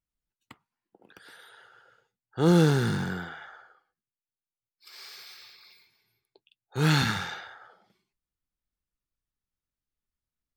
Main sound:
sigh